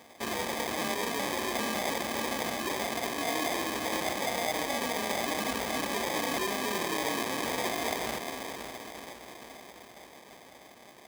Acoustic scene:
crowded indoor